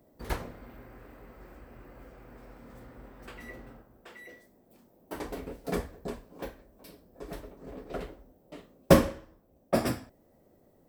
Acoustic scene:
kitchen